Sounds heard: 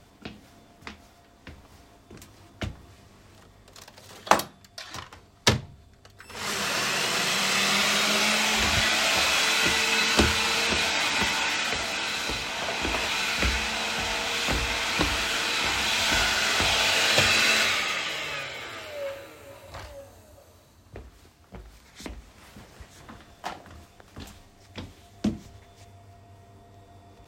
footsteps, vacuum cleaner